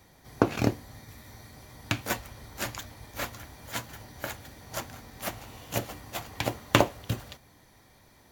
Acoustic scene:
kitchen